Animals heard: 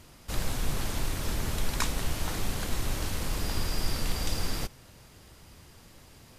Dark-eyed Junco